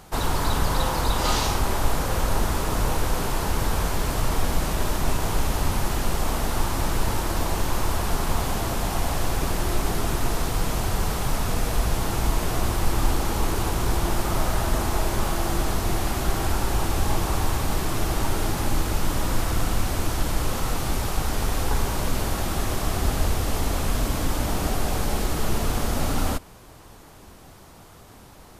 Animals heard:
Ovenbird